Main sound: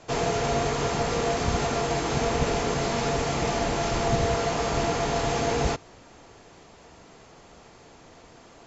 fan